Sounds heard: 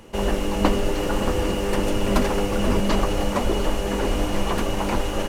engine